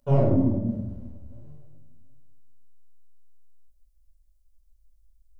Tonic Weired Electronic Low Fequency Effect
This is a weird electronic low frequency sample. It was created using the electronic VST instrument Micro Tonic from Sonic Charge. Ideal for constructing electronic drumloops...
drum, electronic